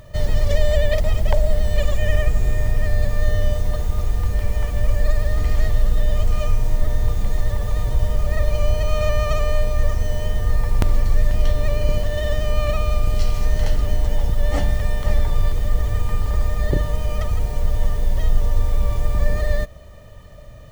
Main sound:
mosquito